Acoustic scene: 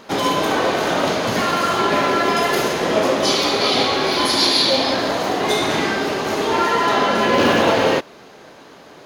subway station